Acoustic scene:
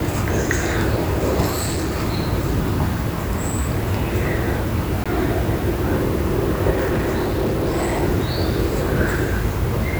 park